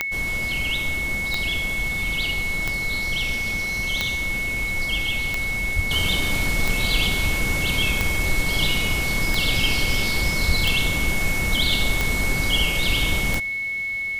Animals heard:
Black-throated Blue Warbler, Ovenbird, Red-eyed Vireo